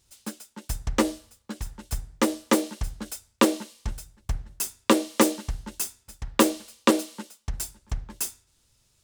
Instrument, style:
drum kit, funk